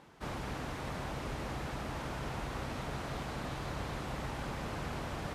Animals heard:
Ovenbird